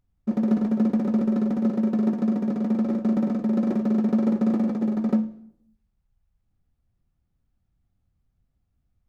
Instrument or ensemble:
snare drum